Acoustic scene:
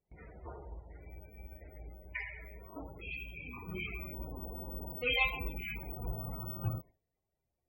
elevator